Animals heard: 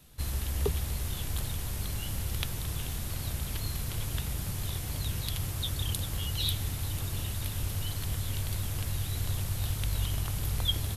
Eurasian Skylark, Hawaii Amakihi